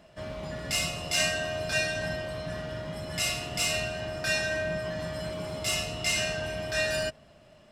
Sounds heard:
bell